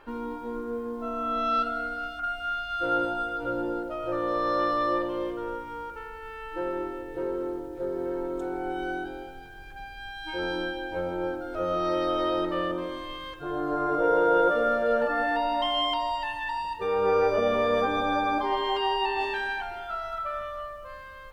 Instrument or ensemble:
wind octet